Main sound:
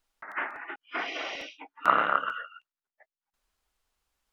sneeze